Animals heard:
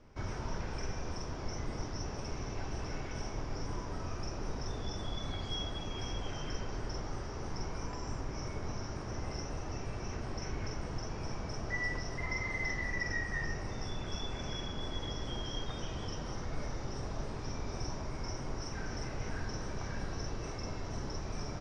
Amazonian Grosbeak, Black-faced Antthrush, Buff-breasted Wren, Hauxwell's Thrush, Solitary Black Cacique